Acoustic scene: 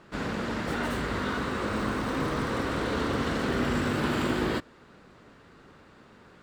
street